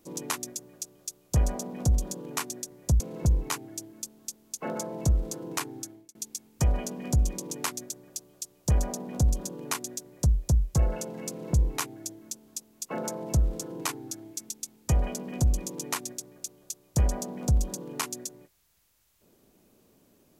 piano hip hop trap loop
Loop made in FL11 with a few piano notes + some drums.
This is my mastering chain test which i am working on for some time now.